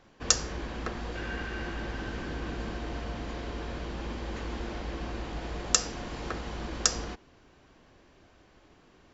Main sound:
valve